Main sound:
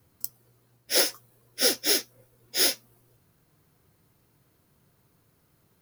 sniff